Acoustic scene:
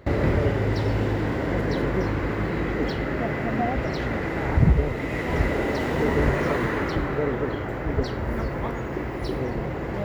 residential area